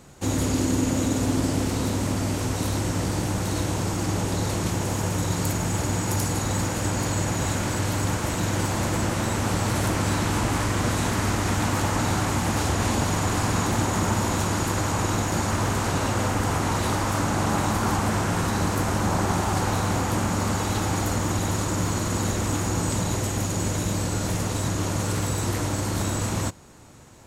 Recorded outside my window with my new Zoom IQ7 with IPhone SE2020. Bells of the Benedictine Abbey a few blocks away ring, then bells from another church join in. A few seconds after they stop you can hear some sort of mobile machinery approaching in the distance, and cars going by in the distance.
Atchison, bells, bird, blue-jay, church-bells, field-recording, small-town